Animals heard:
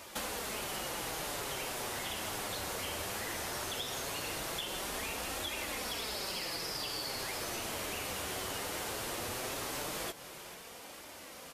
Black-headed Grosbeak, Hermit Warbler, Orange-crowned Warbler